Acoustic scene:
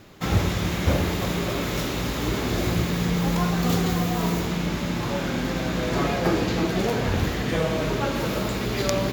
cafe